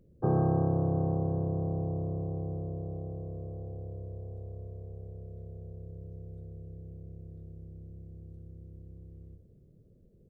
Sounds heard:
piano, keyboard (musical), musical instrument, music